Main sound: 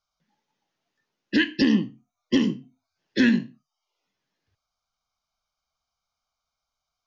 throat clearing